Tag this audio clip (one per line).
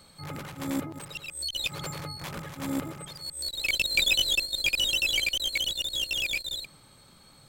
beats
tabla
glitch
noise
circuit
bent
tribal